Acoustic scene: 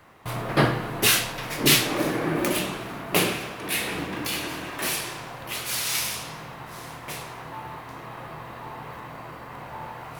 elevator